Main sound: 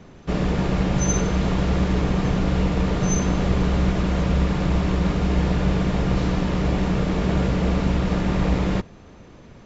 fan